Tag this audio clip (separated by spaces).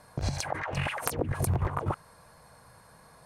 drums bateria drum electronic percussion percs